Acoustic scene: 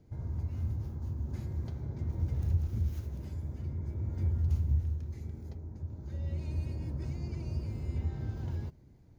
car